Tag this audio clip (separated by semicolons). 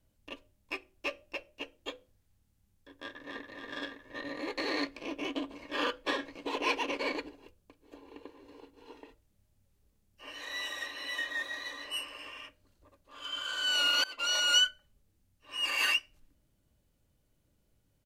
bow; strings; musical-instruments; violin